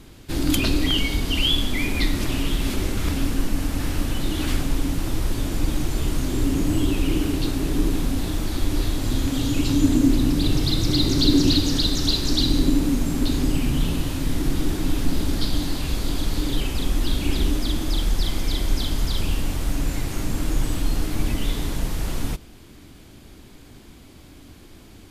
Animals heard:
Blackburnian Warbler, Ovenbird, Red-eyed Vireo, Rose-breasted Grosbeak